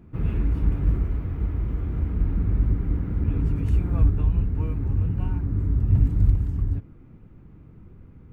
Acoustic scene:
car